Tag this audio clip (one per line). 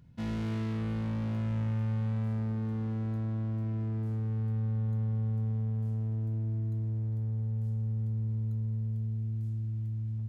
13THFLOORENTERTAINMENT
2INTHECHEST
DUSTBOWLMETALSHOW
GUITAR-LOOPS
HEAVYMETALTELEVISION